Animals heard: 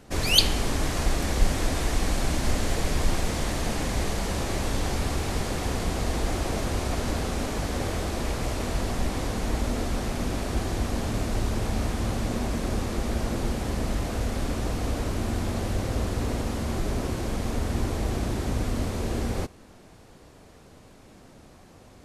Great Crested Flycatcher